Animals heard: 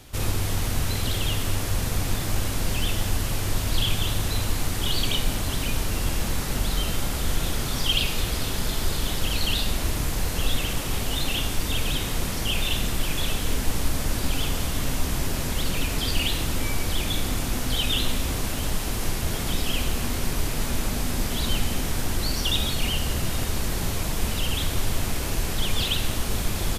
Ovenbird, Red-eyed Vireo